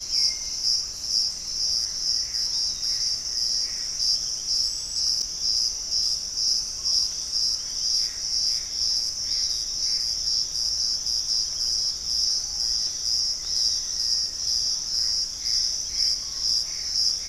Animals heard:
Black-faced Antthrush, Gray Antbird, Hauxwell's Thrush, Piratic Flycatcher, Russet-backed Oropendola, Screaming Piha, Thrush-like Wren